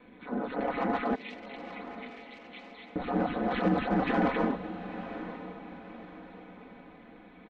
CharlotteRousseau 2013 2014 industrialheart
This is a recording of metal friction.The sound was modified by the effect "wahwah". I changed the speed.Then the sound was normalized.Sound is like a heart beating very fast or compression movement of a machine.
heart, compression, industrial